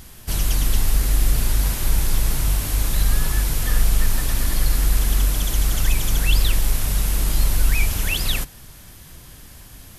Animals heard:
Erckel's Francolin, Hawaii Elepaio, Warbling White-eye